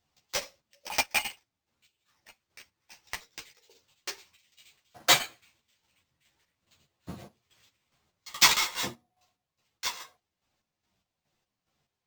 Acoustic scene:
kitchen